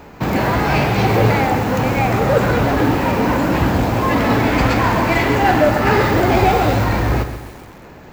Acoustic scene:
park